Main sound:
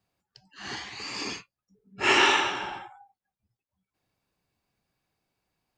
sigh